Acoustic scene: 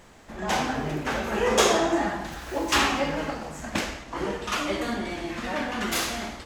crowded indoor